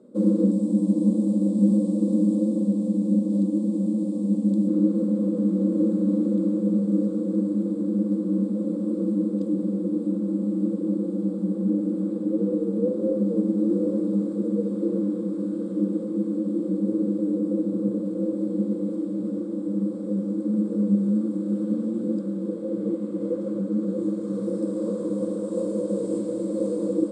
Winter Wind Mash-Up slow
gust, nature, weather, windy